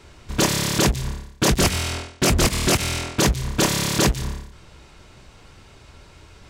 150 tonal dlay bass
heavy riddim bass
Wah, Riddim, Midbass, LFO, Wobble, Metallic, Bass, Heavy